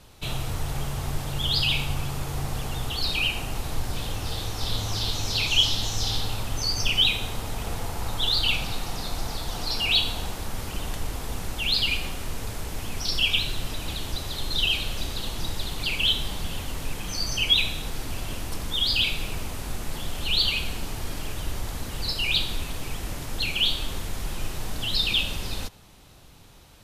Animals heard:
Ovenbird, Red-eyed Vireo